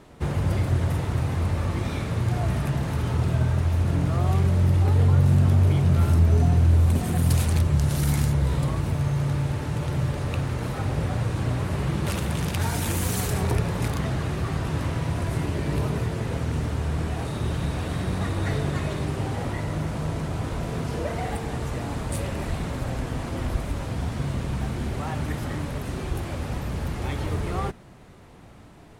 Small street. sonidos de calle peatonal.